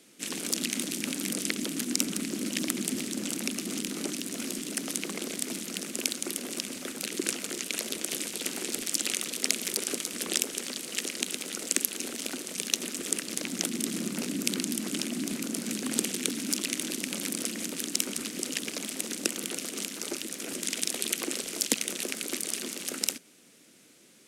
Snow falling in the Scottish borders